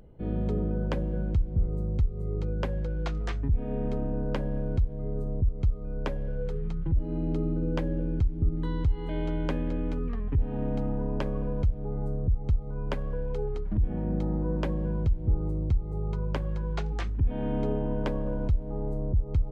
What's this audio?
Glory Hotel (fixed track 55)
Track: 55/100
Genre: Lo-Fi
Fixed track.